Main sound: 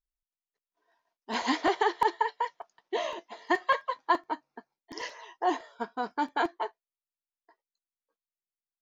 laughter